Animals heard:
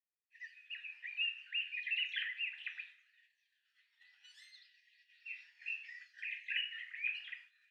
Hawaii Amakihi, Red-billed Leiothrix